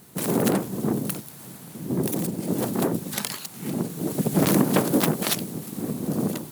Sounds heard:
wind